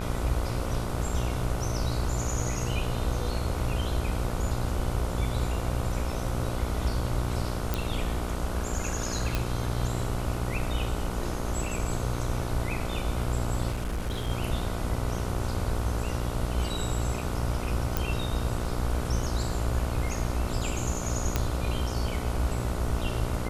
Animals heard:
Black-capped Chickadee, Gray Catbird, unidentified bird